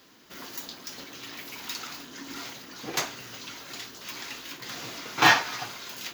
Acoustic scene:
kitchen